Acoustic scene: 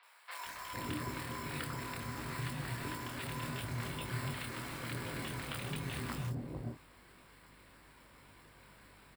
kitchen